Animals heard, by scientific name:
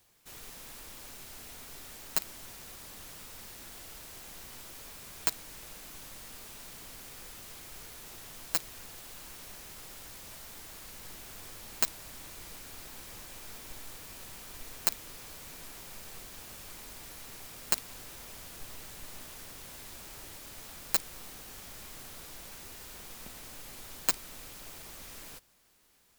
Poecilimon thoracicus